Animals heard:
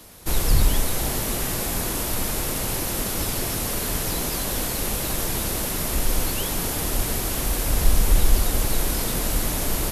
Hawaii Amakihi